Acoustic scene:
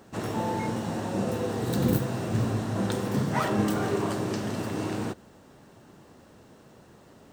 cafe